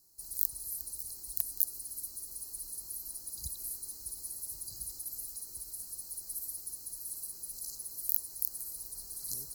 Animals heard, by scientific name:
Phaneroptera falcata